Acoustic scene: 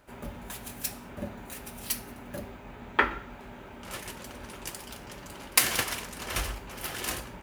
kitchen